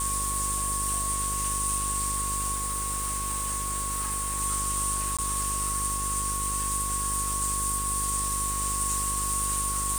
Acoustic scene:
restroom